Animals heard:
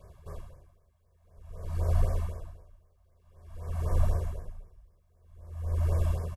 Red-winged Blackbird